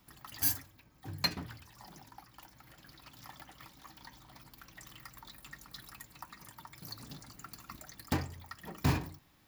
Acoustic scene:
kitchen